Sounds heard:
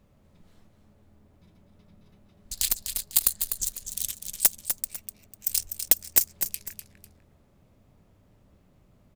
coin (dropping), domestic sounds and home sounds